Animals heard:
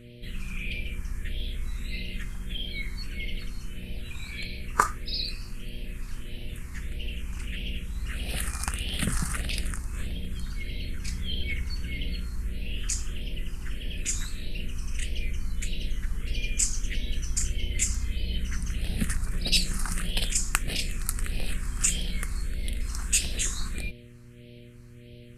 Apapane, Hawaii Akepa, Iiwi, Red-billed Leiothrix, Warbling White-eye